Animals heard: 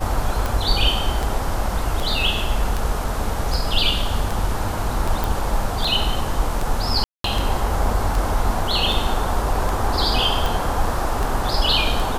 Red-eyed Vireo